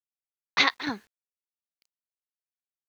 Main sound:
throat clearing